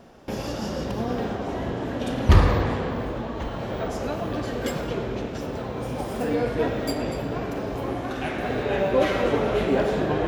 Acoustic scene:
crowded indoor